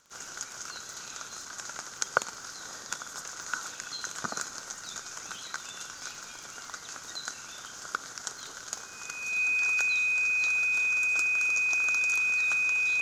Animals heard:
Apapane